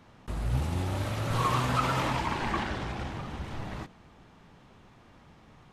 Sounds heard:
car, motor vehicle (road), vehicle